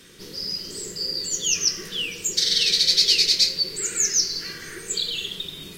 woodland birdies
Rendered completely useless due to the BA Dallas to Heathrow flight constantly in the background. If you were on that flight, I hope the seatbelt sign was on and you were busting for the loo. Grrrr!
birdsong, field-recording, ambience